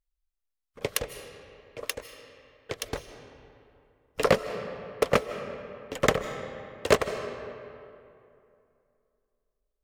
Foley Phone Old PickUp HangUp Mono
Pick Up (x4) and Hang Up (x4) of an old phone.
Gear : Rode NTG4+